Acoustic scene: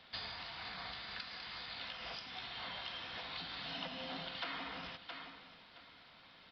cafe